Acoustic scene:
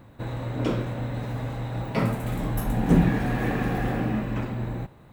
elevator